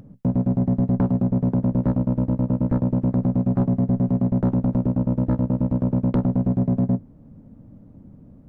This loop has been created using program garageband 3 and plug inNative Fm8 of the Instruments using the harpist of the same one